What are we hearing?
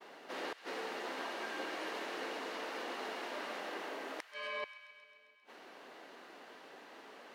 Church bell ringing sadly every 10 seconds on November 2nd ("All Souls Day", or Day of the Dead). Recorded with an ATR55 hypercardiod mic pointig directly to the bell, although lively traffic noise can be clearly heard in background (which is a double irony on the date, and the mic's features) / campana de iglesia tocando tristemente el 2 de Noviembre. Aunque esta grabado con un hipercardioide ATR55 apuntado directamente a la campana, se escucha claramente ruido de trafico al fondo...